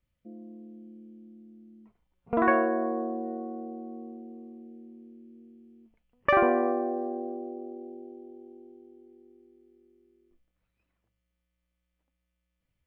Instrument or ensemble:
electric guitar